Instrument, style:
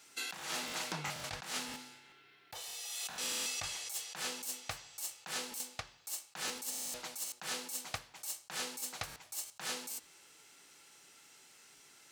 drum kit, jazz